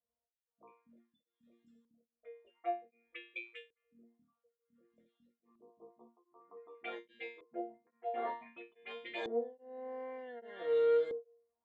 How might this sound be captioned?
1115 tombola cracklebox clicking timestretch
I took Tombola's recording of a cracklebox clicking and emitting a kazoo-like sound at the end. Using Audacity, I transformed it by stretching the time by -70%.